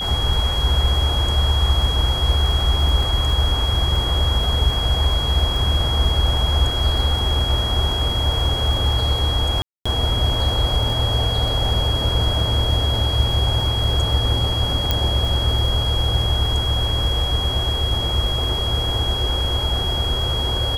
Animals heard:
American Goldfinch